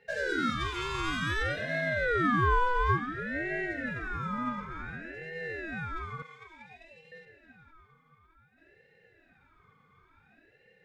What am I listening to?
Angelic voices, strings, and synthesised sounds morphed together to produce a strange plaintive sound.I made the sounds in this pack as ethereal atmospheres/backgrounds/intros/fills. Part of my Atmospheres and Soundscapes pack which consists of sounds designed for use in music projects or as backgrounds intros and soundscapes for film and games.